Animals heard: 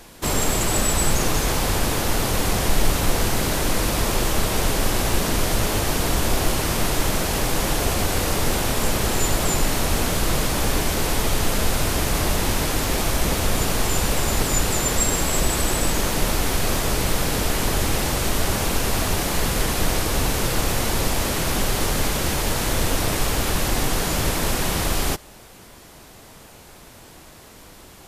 Golden-crowned Kinglet